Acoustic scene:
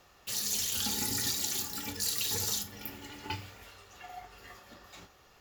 restroom